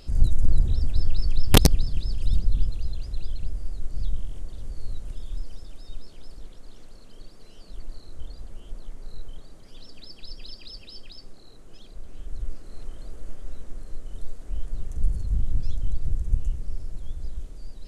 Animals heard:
Eurasian Skylark, Hawaii Amakihi